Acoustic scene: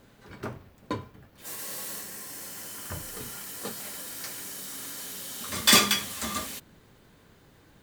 kitchen